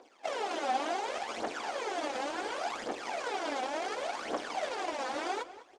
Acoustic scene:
subway station